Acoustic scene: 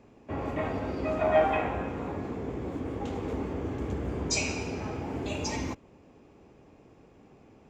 subway station